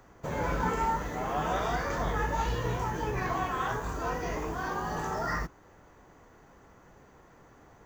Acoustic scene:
residential area